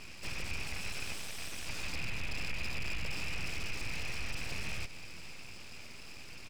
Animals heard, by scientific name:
Magicicada tredecassini